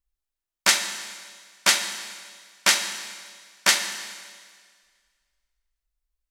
O Clicky Snare
I took a snare hit from a song I recorded on and gated it to be clicky. Enjoy
clicky-snare, pop-snare, snare-drum